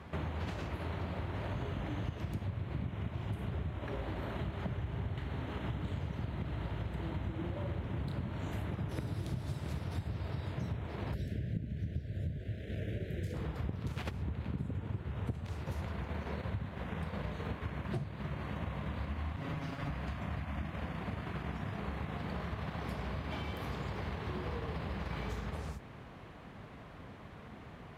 Windy day with snow and occassional bird chirping, opening the windows and recording looking out from the window with sounds from the parking lot and a construction site nearby.
Recorded by Huawei Prime phone whch unfortunately made some sound crop itself in the last part. Recording date: 04.02.2019
sound, chat, corporate, construction-workers, construction, birds, chirp, noise, workers, winter, snow, kitchen, hum, parking-lot, water, wind, talking, field-recording, people, february, cars, ambience, snowy, construction-site, street, background, window, chirping